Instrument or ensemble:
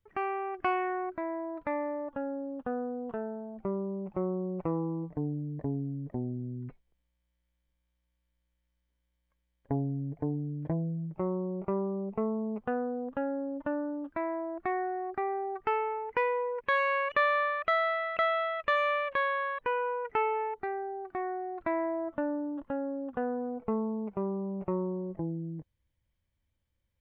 electric guitar